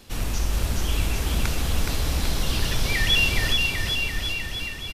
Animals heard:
Chestnut-sided Warbler, Ovenbird, Red-eyed Vireo, Wood Thrush